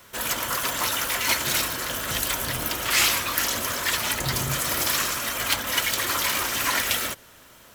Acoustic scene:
kitchen